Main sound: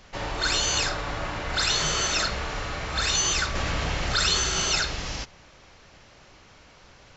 slide rail